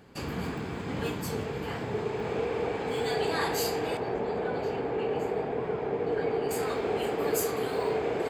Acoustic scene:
subway